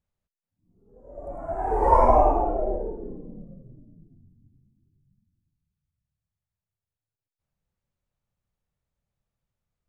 A spaceship flyby. A little doppler shift in there. A little reminiscent of a tie fighter. A bit of low end rumble on the pass.